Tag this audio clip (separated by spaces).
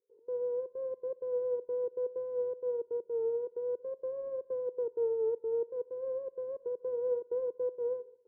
bee buzz mosquito synth